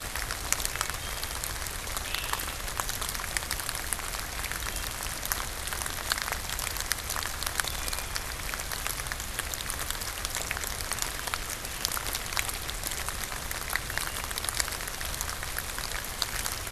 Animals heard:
Great Crested Flycatcher, Wood Thrush